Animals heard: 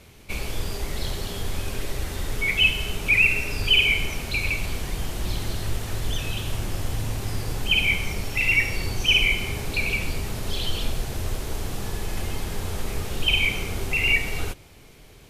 American Robin, Black-throated Green Warbler, Wood Thrush